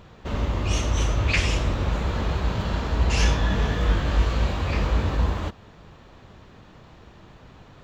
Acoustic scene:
park